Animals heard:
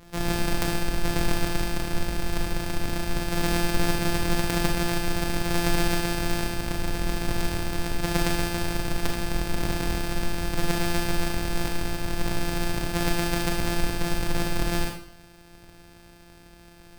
Black-and-white Warbler, Brown Creeper, Ovenbird, Wood Thrush